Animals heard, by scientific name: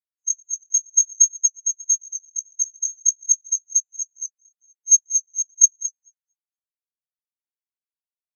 Anaxipha tinnulenta